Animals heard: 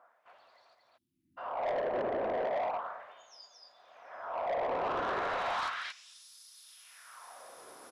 Red-winged Blackbird, Song Sparrow